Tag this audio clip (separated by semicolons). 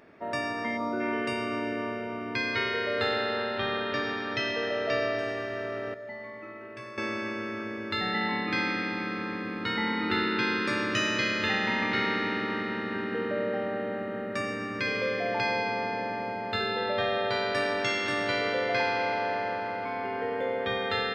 Carillon-Chimes; Church-Bells; Songs